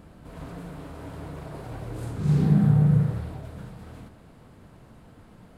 I recorded the weird sound coming from a street underground box/pipe pumping water nearby my place. Not sure how to explain it in english.